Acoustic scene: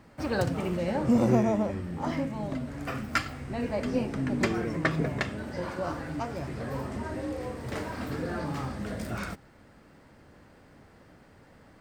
restaurant